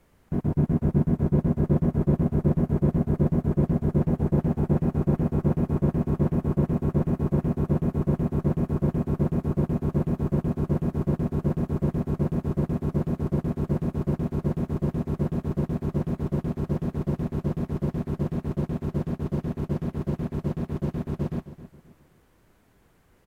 This was recorded by plugging in a smartphone through aux cord into my microKORG. The the audio source is then manipulated by the synthesizer and creates something entirely new and then outputs that sound directly into a Sony ICD-UX560F recorder.